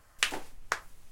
My poor knees
Foley used as sound effects for my audio drama, The Saga of the European King. Enjoy and credit to Tom McNally.
My knees really make this noise sometimes when I stand up. It's kind of ghastly but I thought I'd share. It's somewhere between a pop and a click as the muscles get caught on the knobs of my bones and then snap into place with enough force.
The track needs some cleaning up as it's a little noisy.
click, knees, cracking, fingers, crack, pops, body, snapping, popping, snap, joints, cracks, pop